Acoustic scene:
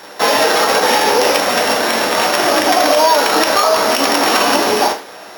crowded indoor